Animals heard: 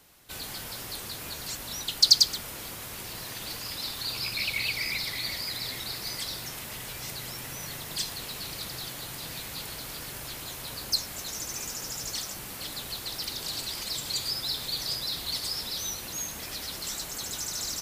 Brown-crowned Tchagra, Purple Grenadier, Red-faced Crombec